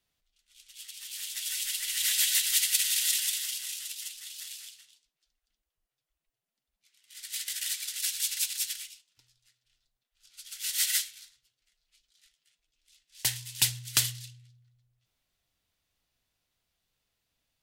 Jerusalema 124 bpm - Shekere - misc sounds
This is part of a set of drums and percussion recordings and loops.
Shekere misc sounds and effects.
I felt like making my own recording of the drums on the song Jerusalema by Master KG.
fx, jerusalema, percussion, shekere, sounds